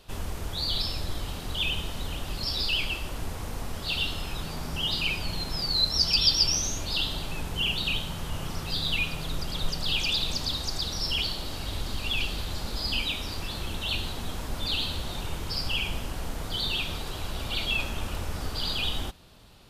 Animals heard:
Black-throated Blue Warbler, Black-throated Green Warbler, Ovenbird, Red-eyed Vireo, Rose-breasted Grosbeak